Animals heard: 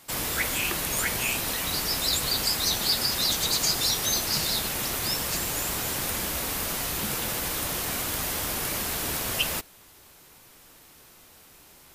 Red-faced Crombec